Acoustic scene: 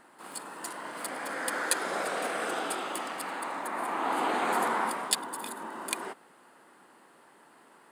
street